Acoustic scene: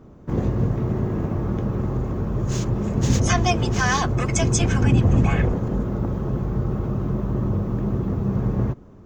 car